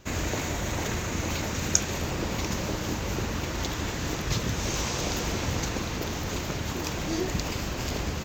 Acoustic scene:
street